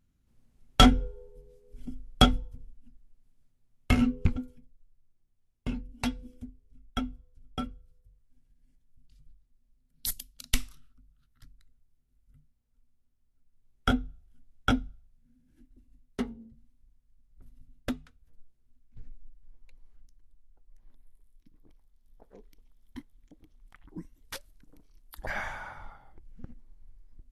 I set down a full, unopened can of beer several times on a hard surface. Then I opened the can of beer. Then I placed it down again and flexed the aluminum a bit. Finally, I took a long gulp of beer and let out a satisfied "Ahhhhhh!" Now I'm drinking the beer as I upload this file. Mmmmmm... beer.
crack, gulp, sip, can, booze, guzzle, beer, drink